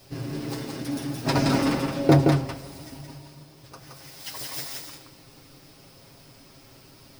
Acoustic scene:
elevator